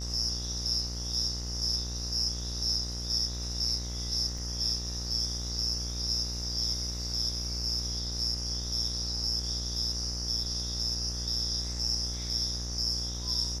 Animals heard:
Black-faced Antthrush, Gray Antbird, Hauxwell's Thrush, Screaming Piha